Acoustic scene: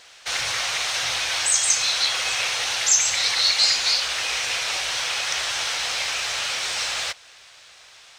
park